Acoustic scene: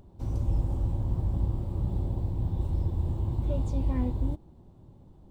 car